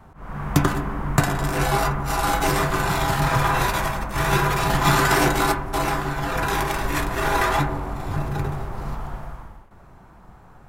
gnashing metal
field notes, sounds of metal crashes
ambient, beating, experimentation, industrial, metal